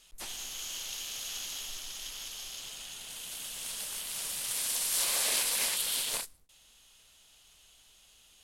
splashing the water round and round from a hose
hose, splash, water